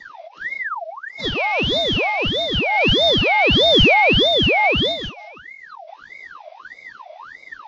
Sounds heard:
wind instrument and woodwind instrument, musical instrument, music